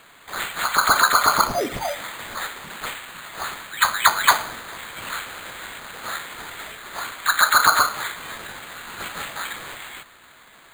high-pitched call from a bird I couldn't see. Sennheiser MH60 + MKH30 into Shure FP24 preamp, Edirol r09 recorder. Decoded to mid-side stereo with free Voxengo VST plugin
ambiance, birds, countryside, field-recording, nature, south-spain, spring